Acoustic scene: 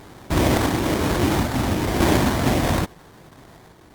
park